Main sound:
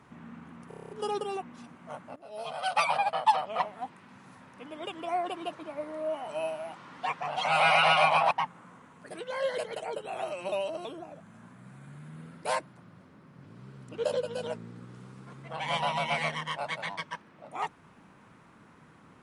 speech